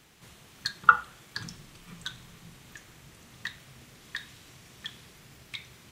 Water In Sink
I recorded this using my Sony Cyber-shot camera. All I did was just play around in the sink and got some sounds from pulling the plug a few times to get some gurgling sounds and such. hope this is useful!
bath, bathroom, bathtub, drain, faucet, gargle, glub, gurgle, plug, plughole, sink, tub, water